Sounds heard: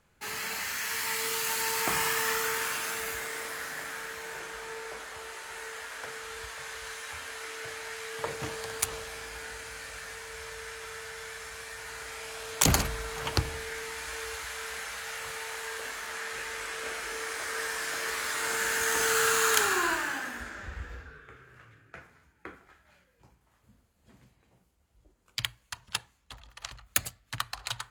footsteps, keyboard typing, vacuum cleaner, window open close